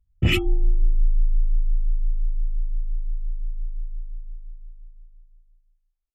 tweezers scrape 2
Tweezers recorded with a contact microphone.
close, contact, fx, metal, microphone, sfx, sound, soundeffect, tweezers